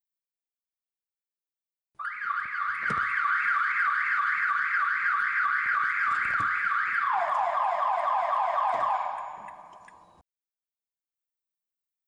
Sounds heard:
alarm